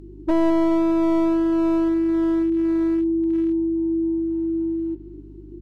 mono bell -10 E 16sec
Semi tuned bell tones. All tones are derived from one bell.